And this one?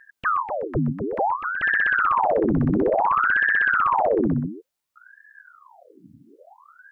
Bassy JINGLE 2 mark
A very sub-bassy clip - suitable as an "audio-Mark", part of jingle, electro drum-fill, etc.